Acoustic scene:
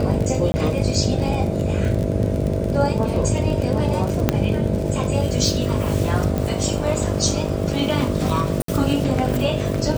subway